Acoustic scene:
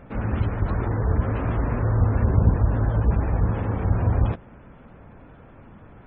residential area